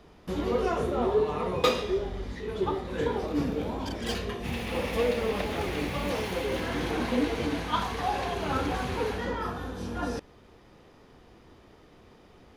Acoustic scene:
cafe